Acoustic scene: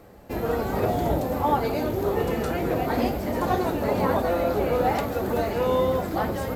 crowded indoor